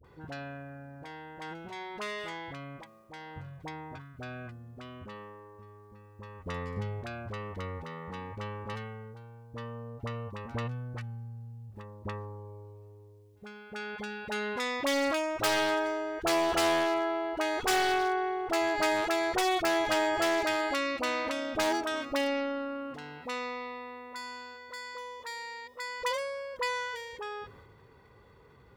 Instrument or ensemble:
acoustic guitar